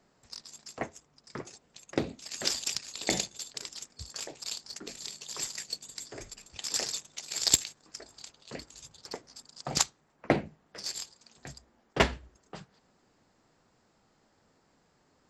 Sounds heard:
footsteps, keychain